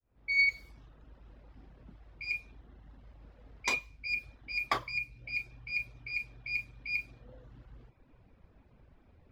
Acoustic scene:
kitchen